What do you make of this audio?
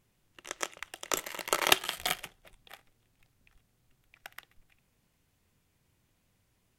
Glass shards 1(crack)
Cracking glass shards.
cracking, glass, shards